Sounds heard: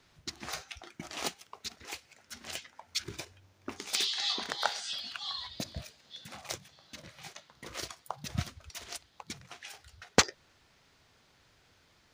footsteps